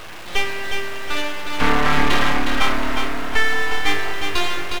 pianomotive (piano only)
A calm piano musical motive that can be used as a soundtrack. This version contains piano only.